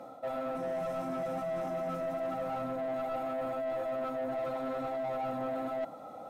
Short piece of music to be played on background to show something scary.
ambience, atmosphere, dark